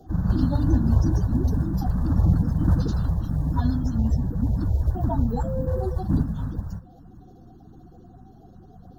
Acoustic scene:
bus